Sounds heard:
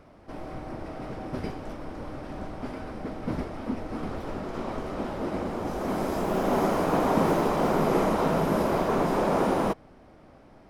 subway and metro and underground, rail transport, vehicle